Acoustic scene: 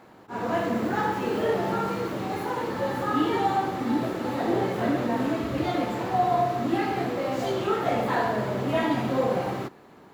crowded indoor